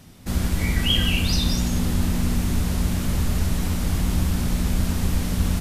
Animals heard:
Swainson's Thrush